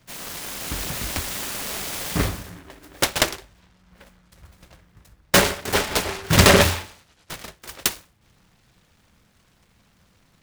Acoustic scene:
kitchen